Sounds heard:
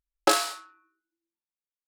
snare drum, drum, percussion, musical instrument, music